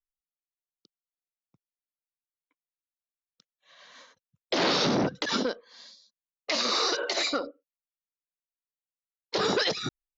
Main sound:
cough